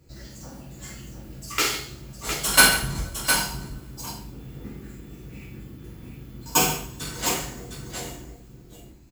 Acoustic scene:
kitchen